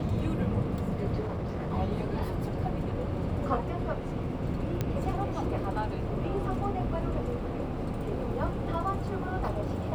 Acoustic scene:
subway